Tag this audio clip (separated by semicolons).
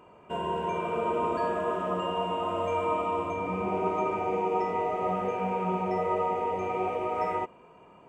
ambient; uneasy; choir; evil-choir; haunted; distant; strange; Halloween; eerie; choral; horror; dreamlike; spooky